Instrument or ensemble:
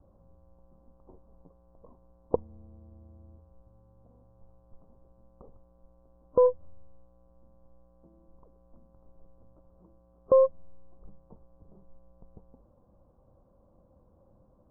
electric guitar